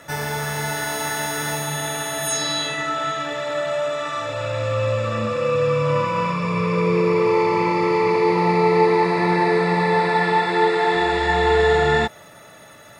Colder Light
Recorded from the Synthesizer Behringer DeepMind 6
intro, pad, synthesizer